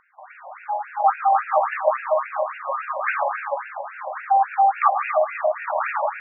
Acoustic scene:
restaurant